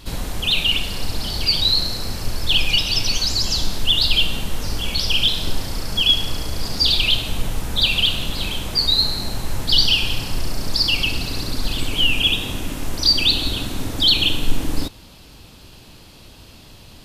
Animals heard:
Chimney Swift, Chipping Sparrow, Pine Warbler, Red-eyed Vireo